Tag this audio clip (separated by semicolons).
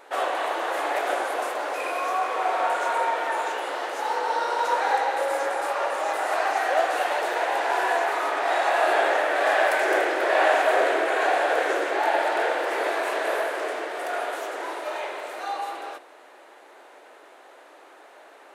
event; sports; people; audience; hall